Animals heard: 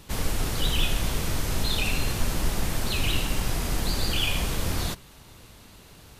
Ovenbird, Red-eyed Vireo